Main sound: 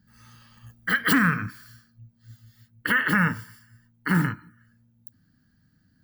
throat clearing